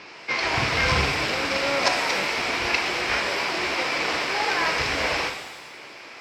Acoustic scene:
park